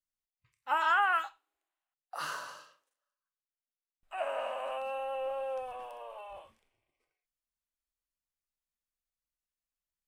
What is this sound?
Pain part 1: groan, torture, suffering, despair, man, male
torture, groan, suffering, male